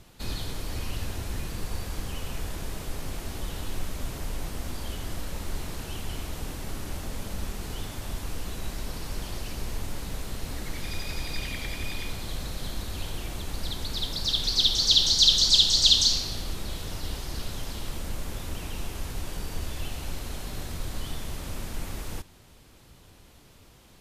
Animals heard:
American Robin, Ovenbird